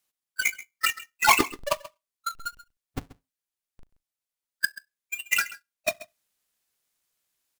Processed this sound:
using the old noise removal algorithm from Audacity version 1.2.6 at pretty mild settings.
Undeniable alien communication :)